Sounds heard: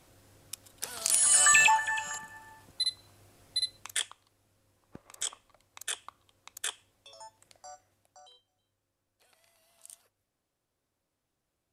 camera, mechanisms